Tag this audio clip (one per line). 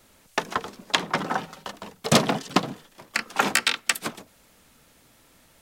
foley
handling
Wood